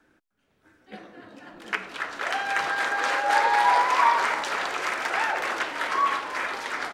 Various Theatre Applause
Various medium sized audience applauses.
applause, clapping